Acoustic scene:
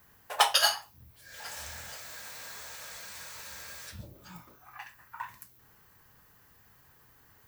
kitchen